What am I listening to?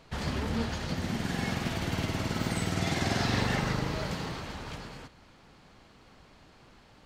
auto horn honk angry driver pass doppler India
angry, auto, doppler, driver, honk, horn, India, pass